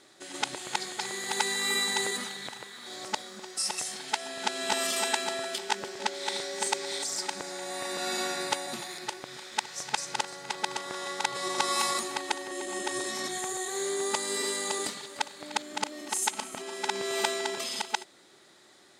this is an excerpt from a piece I made on acoustic guitar with vocals. I then took the track and reversed it transposed it in certain areas at different speeds over processed with effects
texture, experimental, voice, transposed, ambient, reversed, music, atmospheric, effects, backwards, female, singing, sound, vocal, textured